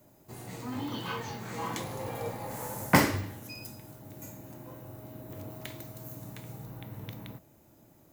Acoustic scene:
elevator